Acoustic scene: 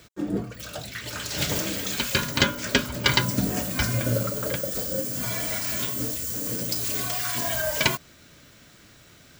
kitchen